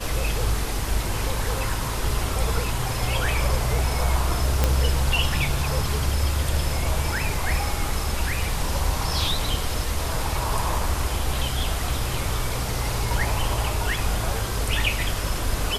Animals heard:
Meyer's Parrot